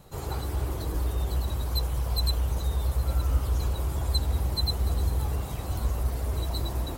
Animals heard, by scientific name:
Ornebius aperta